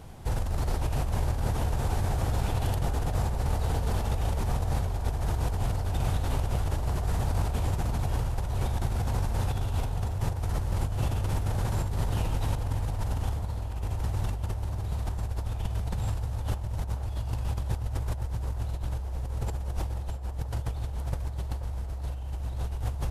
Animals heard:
Black-capped Chickadee, Red-eyed Vireo